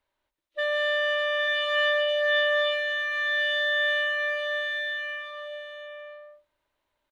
Sax Alto - D5
Part of the Good-sounds dataset of monophonic instrumental sounds.
instrument::sax_alto
note::D
octave::5
midi note::62
good-sounds-id::4699
sax, single-note, alto, D5, multisample, neumann-U87, good-sounds